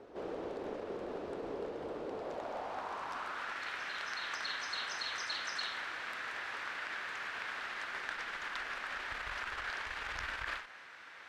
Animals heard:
Ovenbird